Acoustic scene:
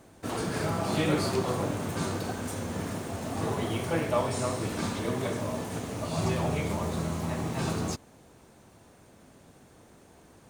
cafe